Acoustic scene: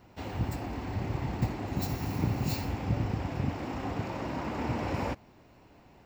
street